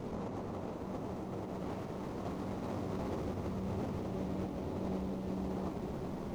pacifica-linda-mar-ocean2
the waves at linda mar, pacifica, california. kids playing in the waves.
kids, linda-mar, ocean, pacific